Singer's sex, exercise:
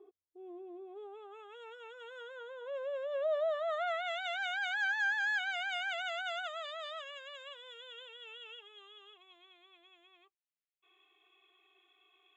female, scales